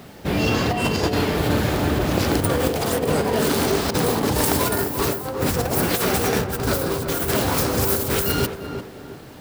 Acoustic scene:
crowded indoor